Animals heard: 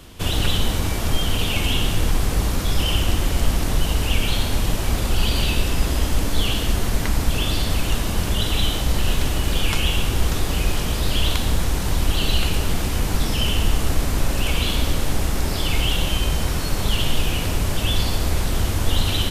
Hermit Thrush, Red-eyed Vireo